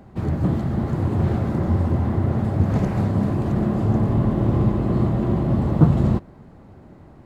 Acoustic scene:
bus